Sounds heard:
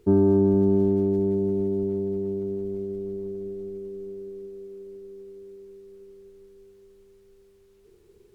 guitar, plucked string instrument, musical instrument, music